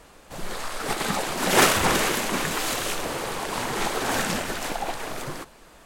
Waves, mid. on Rocks, close distance
Mid waves on rocks close distance
Rocks, Greece, Sea, Waves